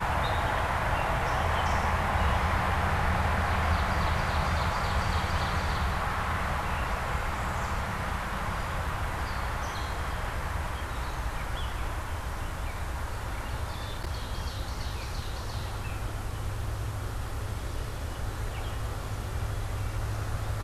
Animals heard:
Gray Catbird, Ovenbird